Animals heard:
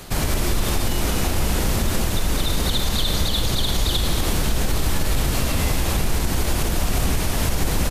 Hermit Thrush, Ovenbird